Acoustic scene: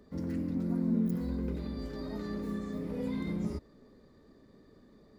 crowded indoor